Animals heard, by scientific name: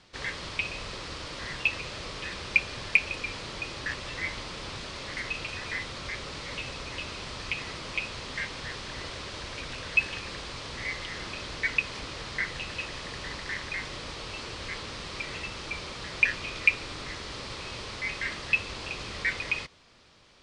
Boana bischoffi, Sphaenorhynchus surdus